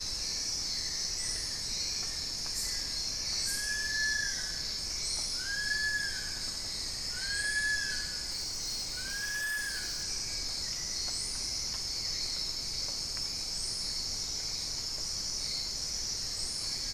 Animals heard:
Long-billed Woodcreeper, unidentified bird